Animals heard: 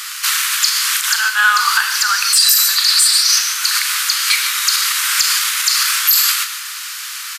Black-throated Blue Warbler, Eastern Chipmunk